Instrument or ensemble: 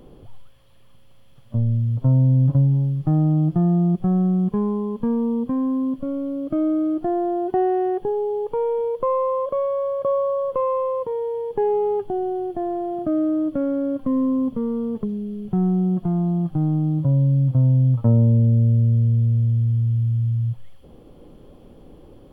electric guitar